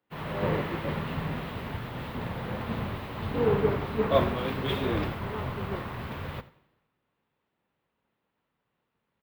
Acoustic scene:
residential area